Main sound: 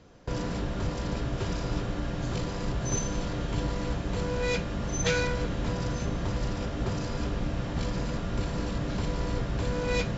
slide rail